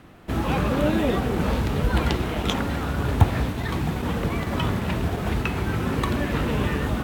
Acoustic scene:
park